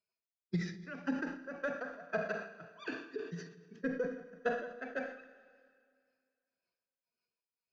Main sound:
laughter